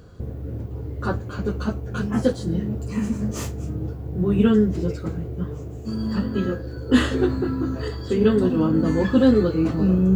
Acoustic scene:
cafe